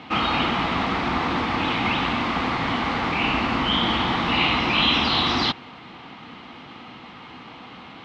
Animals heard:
Ovenbird, Red-eyed Vireo, Scarlet Tanager